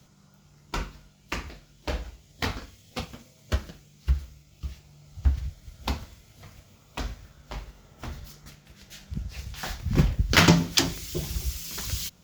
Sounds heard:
door open close, footsteps, running water